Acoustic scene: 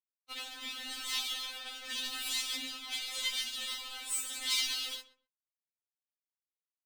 subway station